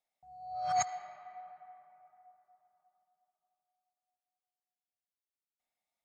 Sound Design - Doorbell
This is a reversed door bell sound, processed, and with added verb. Great for title treatments and other sound design work.
doorbell, chime, ring, bell, processed